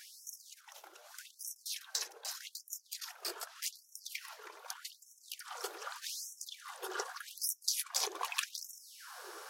A group of Mangaalitsa pigs are slurping whey from a trough near the village of Merești or Homoródalmás (Hungarian name) in Romania. Two men are talking in the background.